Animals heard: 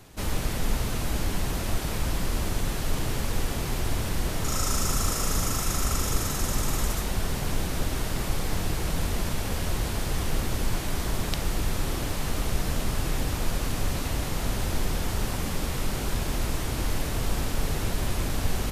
Red Squirrel